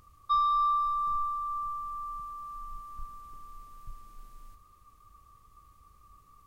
SMALL BELL - 3
Sound of a small bell, made for children. Sound recorded with a ZOOM H4N Pro.
Son d’une petite cloche pour enfant. Son enregistré avec un ZOOM H4N Pro.